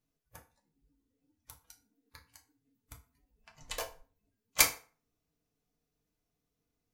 office door keypad
One of those keypad lock security systems attached to an office door. (code 3621Z)